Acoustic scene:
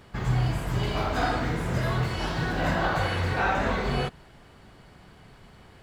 cafe